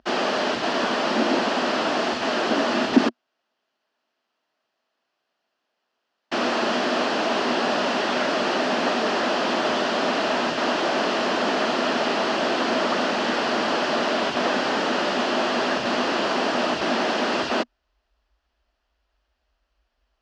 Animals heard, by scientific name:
Isophya pyrenaea